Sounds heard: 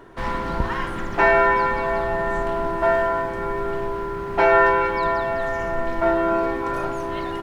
church bell, bell